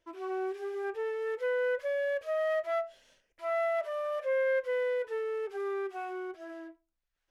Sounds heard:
wind instrument and woodwind instrument, musical instrument, music